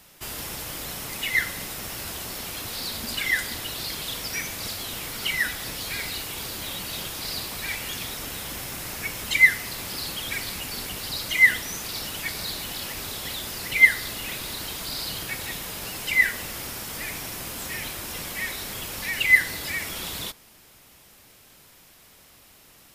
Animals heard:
African Black-headed Oriole, White-bellied Go-away-bird